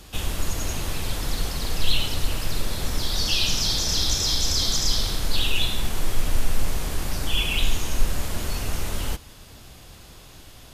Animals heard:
Black-capped Chickadee, Ovenbird, Red-eyed Vireo